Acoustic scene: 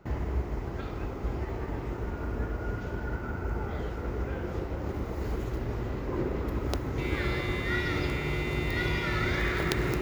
residential area